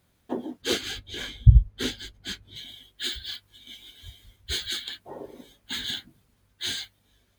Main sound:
sniff